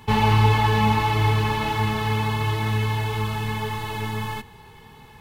voice melody
angels, choir, dead, evil, jupiter, mars, mekur, Melody, mysterious, planet, sadness, saturn, space, synth, uranus, venus, voice